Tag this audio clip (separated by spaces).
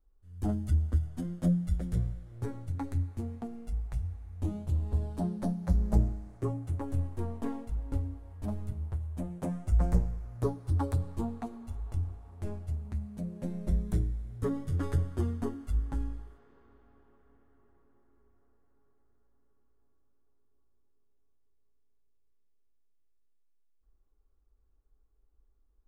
rythm synth